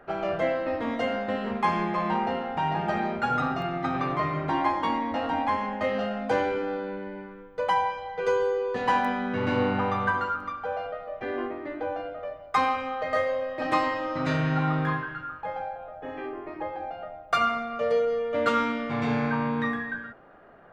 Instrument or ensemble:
solo piano